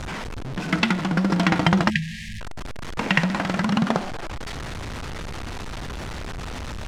In/around an abandoned ballroom not far from Berlin.
Running a stick through the rungs of wooden and metal objects.